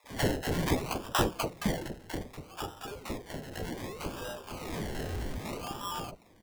These are some sounds of aircraft during the Kecskemét International Airshow in Hungary. Recorded by SONY stereo dictaphone.
thunder, sonic, boom, airshow, plane, jet, explosion, shockwave, aeroplane